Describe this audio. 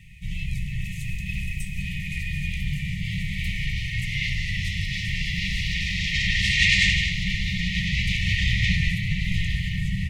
Aeroplane (on the street, with traffic and small crowd)
aeroplane, field-recording, transportation